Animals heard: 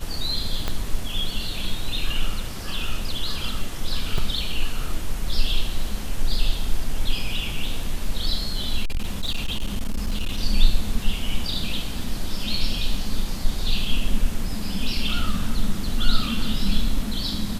American Crow, Eastern Wood pewee, Ovenbird, Red-eyed Vireo